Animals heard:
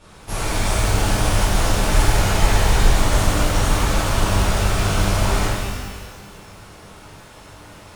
American Robin